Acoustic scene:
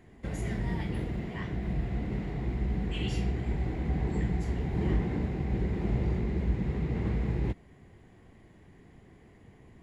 subway